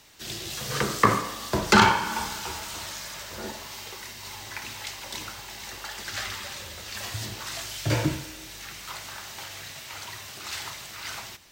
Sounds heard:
cutlery dishes, running water